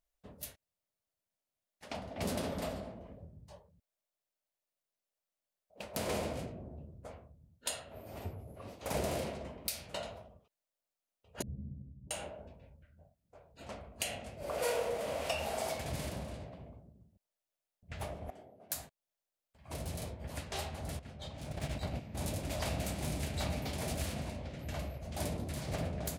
Multiple impacts and rattles obtained from my metal shed door. Recorded with Zoom H4 mic.
I used these sounds in my project that featured a large metal factory building manufacturing construction machinery (through heavy pitch shifting and bass sweetening). With some effects processing, these recordings can create great cinematic impacts and atmosphere.
Markers inserted through Audition to mark out some of the sounds I found particularly useful.
Would love to hear what you use them in.